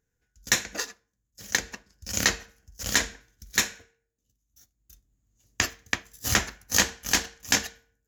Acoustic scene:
kitchen